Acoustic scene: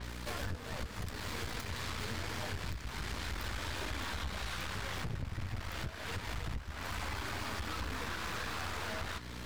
park